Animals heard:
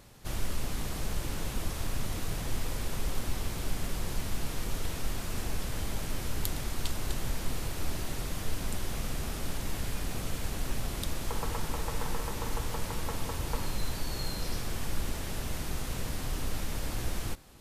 Black-throated Blue Warbler, Yellow-bellied Sapsucker